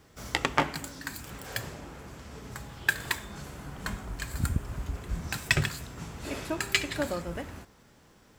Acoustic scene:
restaurant